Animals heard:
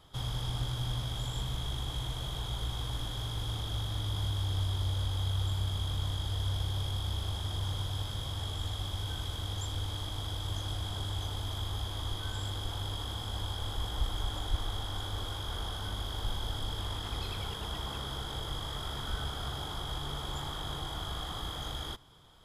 American Robin, Black-capped Chickadee, Blue Jay, Cedar Waxwing